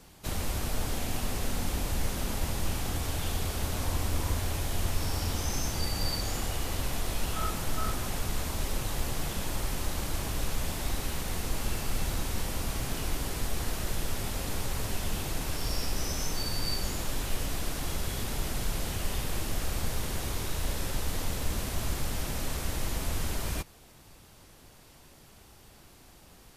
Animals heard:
Black-throated Green Warbler, Common Raven